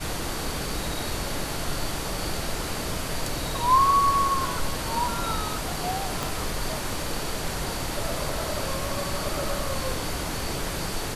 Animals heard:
Common Potoo